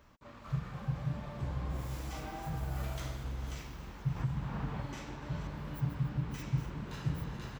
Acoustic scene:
cafe